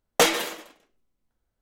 aluminum cans rattled in a metal pot